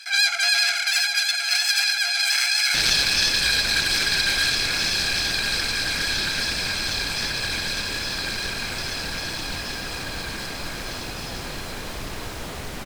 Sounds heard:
screech